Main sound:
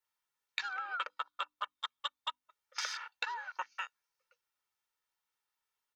laughter